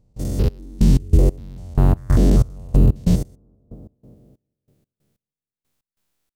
DnBbassline160bpm5+beat
Dark, acidic drum & bass bassline variations with beats at 160BPM
160bpm, acid, bassline, beat, dark, dnb, lfo